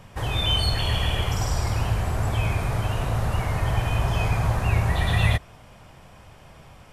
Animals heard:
American Robin, Wood Thrush